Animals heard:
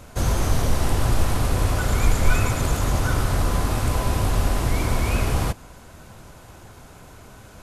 American Crow, Downy Woodpecker, Tufted Titmouse